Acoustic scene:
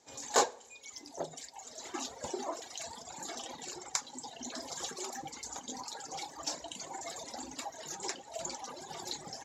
restroom